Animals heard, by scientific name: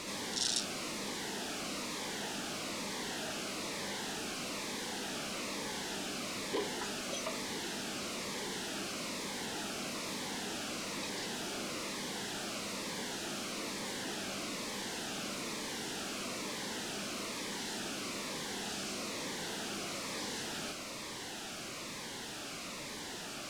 Chorthippus mollis